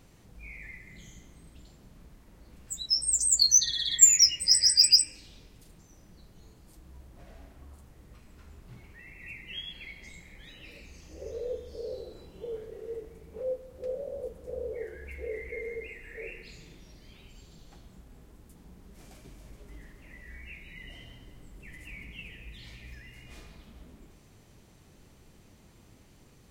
As this wren has its roostingpocket nearby, it is easy to record his song, this time with the build-in microphones of the Zoom H2 recorder.